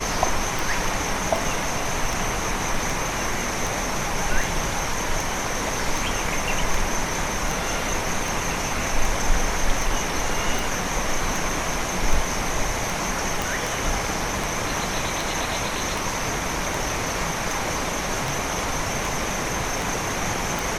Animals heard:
African Bare-eyed Thrush